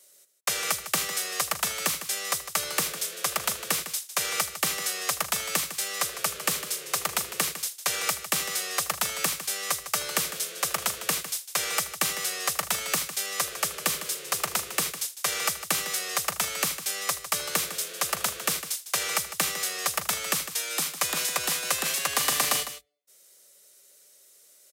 8bit sample
8-bit, 8bit, Gameboy, chiptunes, drum, drums, game, loops, music, video